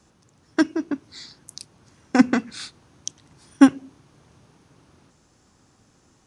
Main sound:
laughter